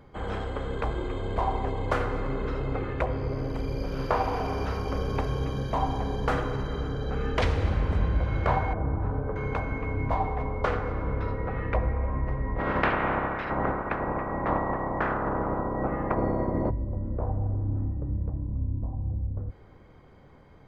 Horror Movie Cue
A sound cue I designed in FL Studio using Omnisphere 2 and 3rd-party VSTs. Best used during a suspenseful/dramatic moment in a movie or video game.